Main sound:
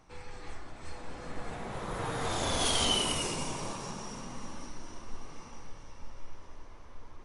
airplane